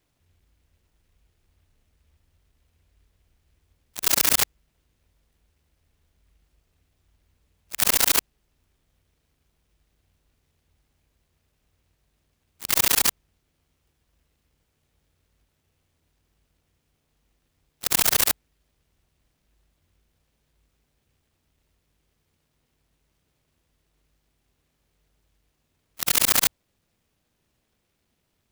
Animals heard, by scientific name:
Antaxius difformis